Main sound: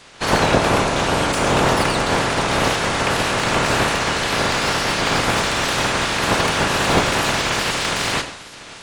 rain